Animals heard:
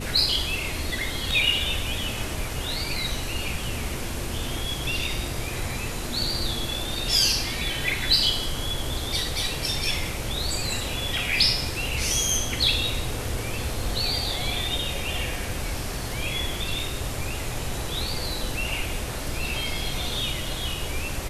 Eastern Wood-Pewee, Gray Catbird, Great Crested Flycatcher, Veery